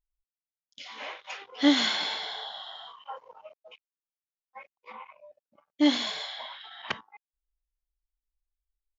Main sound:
sigh